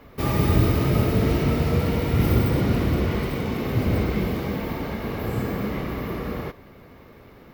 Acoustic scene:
subway station